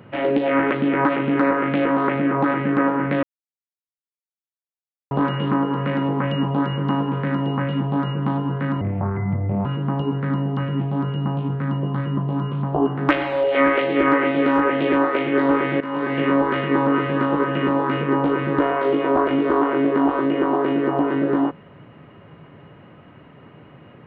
static ambient
Just one note of a synthetic piano morhped in ableton